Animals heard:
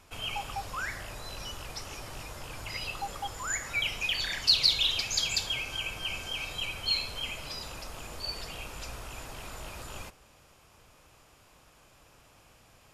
Slate-colored Boubou